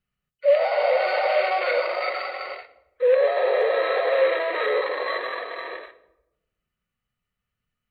Angry Dinosaur
Made with sounds from various farm animals and jungle animals. There's also a car noise. I think it turned out really well!
dragon, roar, prehistoric, screech, scream, dino, horror, animal, creepy, monster, beast, terror, dinosaur, scary, creature